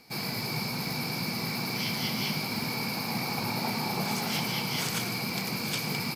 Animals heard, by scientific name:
Pterophylla camellifolia